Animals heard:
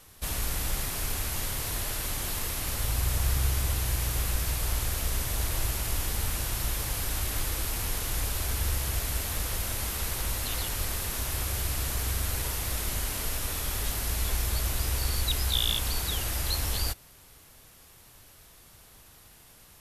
Eurasian Skylark